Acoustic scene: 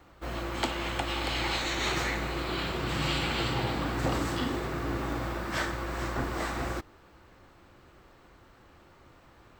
elevator